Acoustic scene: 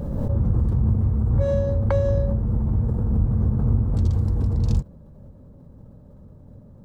car